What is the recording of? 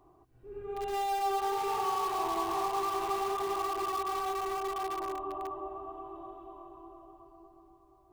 A short choral sample. Part of my atmospheres and soundscapes pack which is designed for use as intros/fills/backgrounds etc.
ambience, atmosphere, choir, choral, church, electro, electronic, music, processed, synth, voice